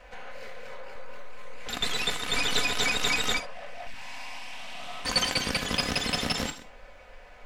2-bar ambient pad with a glitchy foreground that varies slightly in pitch
2-bar, ambient, click, electronic, glitch, industrial, pad, pitched, processed, rhythmic, sound-design